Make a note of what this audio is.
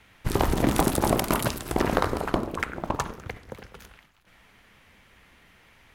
Bricks/Stones/Rocks/Gravel Falling
Rocks, bricks, stones falling, rolling.
Simple mix with minimal cleanup of:
rocks__adamgryu__336023
rockfall2a__alancat__389303
falling-rock__spookymodem__202098
Variations:
break, breaking, brick, bricks, crush, crushing, dirt, dirty, drop, dropping, fall, falling, gravel, noise, noisy, rock, rocks, scatter, scattering, stone, stones